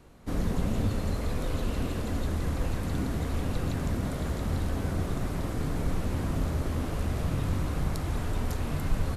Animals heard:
Northern Cardinal